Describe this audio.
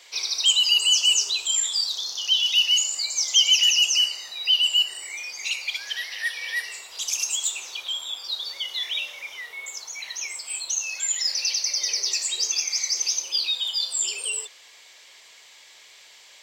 Galleywood Common Soundscape
This was recorded just before 0500 BST on 16/05/2020. This is a small area of woodland in Essex, UK. The recording features birds, including song thrush, wren, woodpigeon and blackcap.
This is a noisy environment, in spite of the lockdown we have at the moment, as it is close to roads, houses and other developments. Because of this, the high pass filter was applied in Audacity and the recording was amplified a little.
Recorded with a Zoom H5 on a tripod.
birdsong, field-recording, soundscape